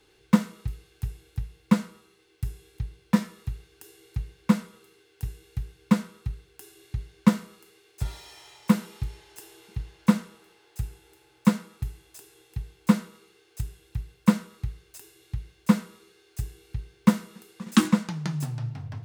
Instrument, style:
drum kit, rock